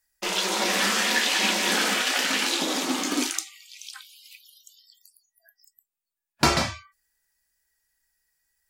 Pouring Water (Long)
Water pouring into a bucket.
Bucket, Water, Drink, Liquid, Pour, Splash, Pouring